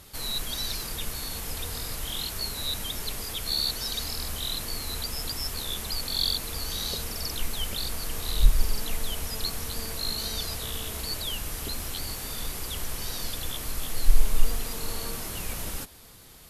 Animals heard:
Eurasian Skylark, Hawaii Amakihi